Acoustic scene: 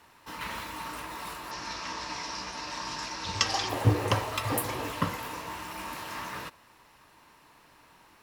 restroom